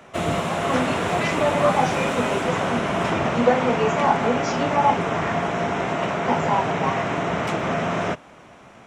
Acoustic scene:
subway